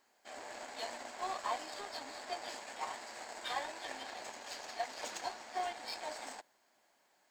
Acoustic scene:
bus